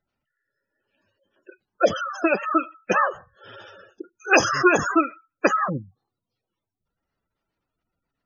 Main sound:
cough